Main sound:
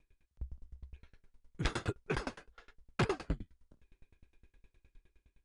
cough